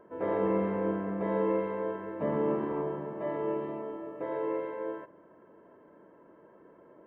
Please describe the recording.
lonely piano4 60bpm
jingle, ambience, trailer, soundscape, chord, movie, suspense, interlude, horror, piano, spooky, mood, background-sound, pad, scary, radio, instrument, instrumental, background, music, loop, atmosphere, drama, dark, ambient, film, cinematic, dramatic